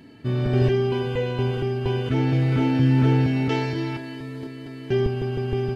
Smooth Piano Loop
Downtempo, Loop, Piano